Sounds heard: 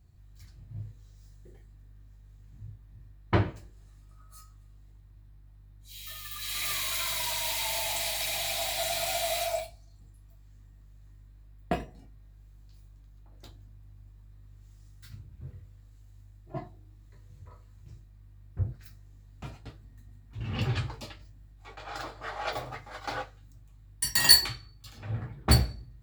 cutlery dishes, running water, wardrobe drawer open close